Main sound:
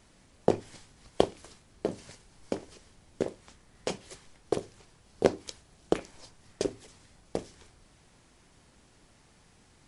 footsteps